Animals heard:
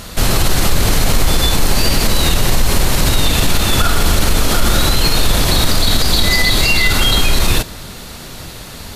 American Crow, Blue Jay, Eastern Wood pewee, Hermit Thrush, Ovenbird